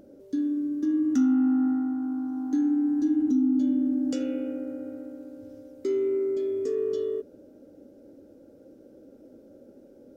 A recording of my Hapi drum